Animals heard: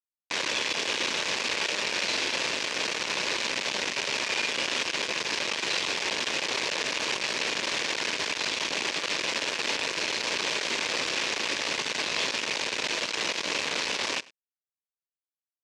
Hermit Thrush, Yellow-bellied Flycatcher